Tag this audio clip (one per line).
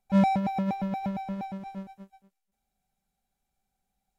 synth
wobble
vl-1
adsr
casio
vl-tone
vintage